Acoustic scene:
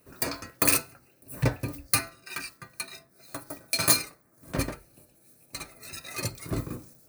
kitchen